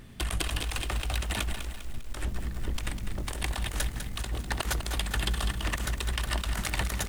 keyboard sounds
The sounds of typing on a plastic computer keyboard that becomes increasingly aggravated until the keyboard is being pounded on and smashed with fists and face, but you can't really hear the difference.
typing, keyboard, pounding, hitting, angry